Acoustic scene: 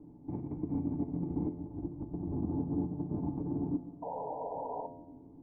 subway